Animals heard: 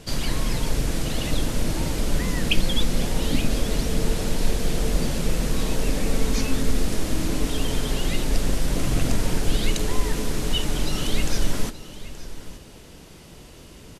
Chinese Hwamei, Hawaii Amakihi, House Finch